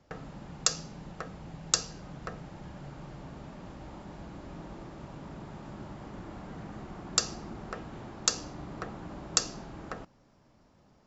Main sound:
valve